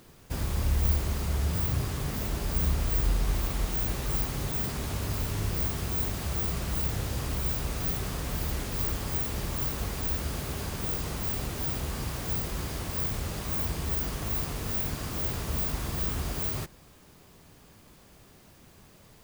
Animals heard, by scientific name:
Ctenodecticus major